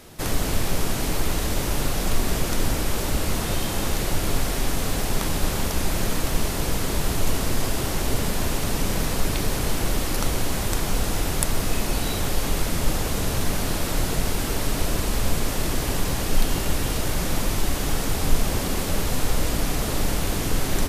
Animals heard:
Hermit Thrush